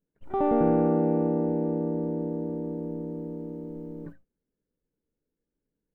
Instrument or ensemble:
electric guitar